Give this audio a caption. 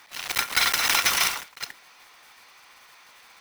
Chain pulled from a chain pulley.